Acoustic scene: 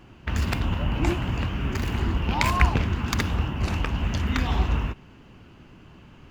park